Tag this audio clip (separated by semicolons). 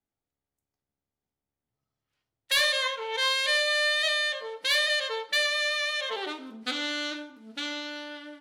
jazz; sax; riff